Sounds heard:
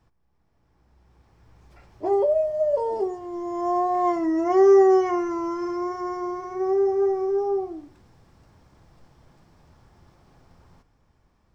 dog, domestic animals and pets, animal